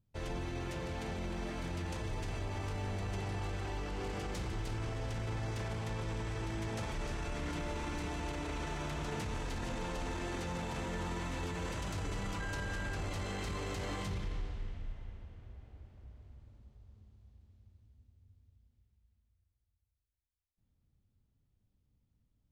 Cinematic Music-04
Fantasy, Music, Suspense, Action, Trailer, Drama, Cinematic, Orchestra, Cello, Movie, Score, Instruments, Free, Violin